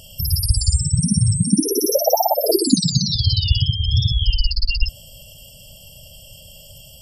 Percussive rhythm elements created with image synth and graphic patterns.
element, image, radio, shortwave, soundscape, synth